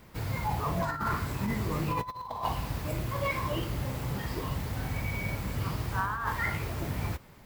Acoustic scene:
park